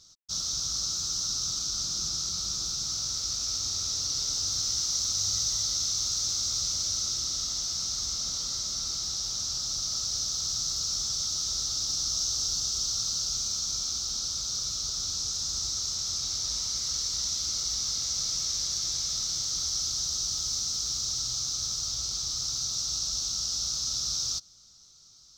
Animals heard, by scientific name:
Magicicada cassini